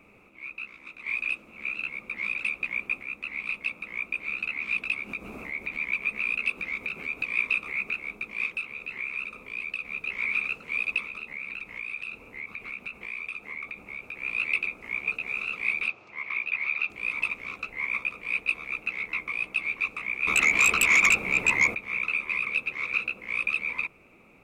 sherman frogs 06 04mar2010
Recorded March 4th, 2010, just after sunset.
frogs, california, sherman-island, ambient